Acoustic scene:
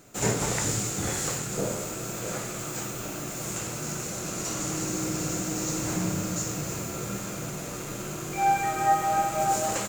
elevator